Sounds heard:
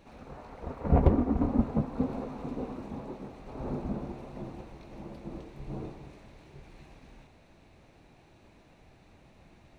thunder, thunderstorm